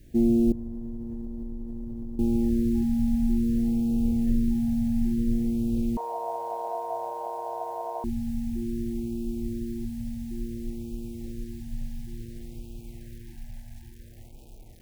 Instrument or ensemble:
grand piano